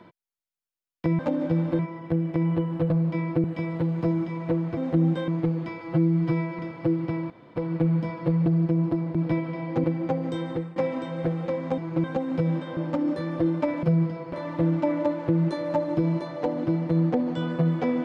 an arpeggios sample looped
made in fl studio